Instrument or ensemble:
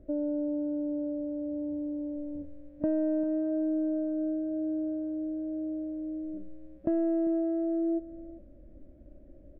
electric guitar